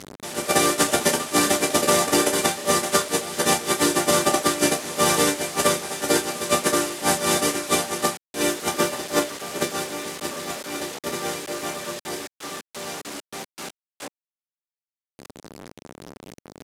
ae radiation
Created in Reason using the Thor synthesizer
grain, granular, synth